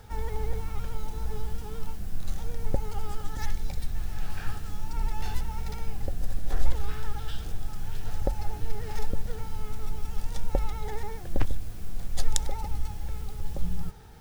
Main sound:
mosquito